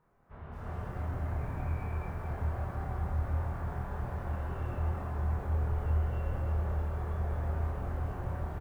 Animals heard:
Baltimore Oriole